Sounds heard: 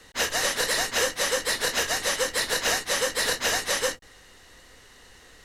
breathing, respiratory sounds